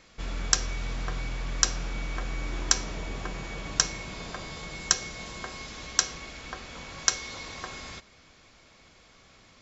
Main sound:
valve